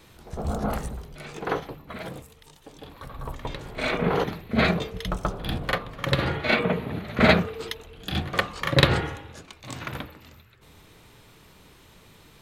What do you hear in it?
Audio meant to imitate the sound of people working.
It was created from an edited recording of handling, and operating
a toaster oven.
This sound, like everything I upload here,
work, metal, artificial, hammering, building, sfx, sound-design, hit, banging, synthetic, sound, constructing, working, hitting, construction, free